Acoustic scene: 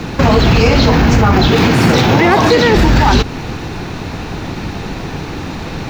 park